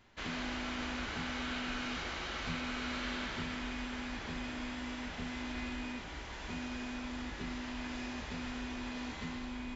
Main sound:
slide rail